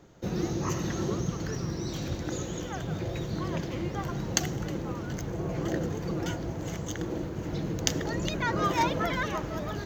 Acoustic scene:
park